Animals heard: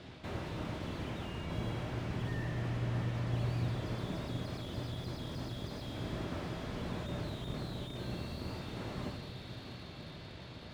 Black-throated Blue Warbler, Blackburnian Warbler, Blue Jay, Eastern Wood pewee, Ovenbird, Red-eyed Vireo, Wood Thrush